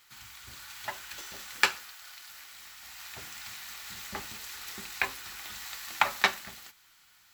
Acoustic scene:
kitchen